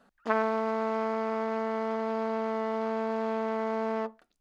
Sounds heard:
trumpet, brass instrument, musical instrument, music